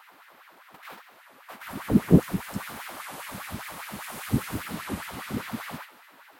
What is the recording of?
wind in the autumn forest - front
autumn-forest, forest, nature, sound, strong-wind, trees, wind, woods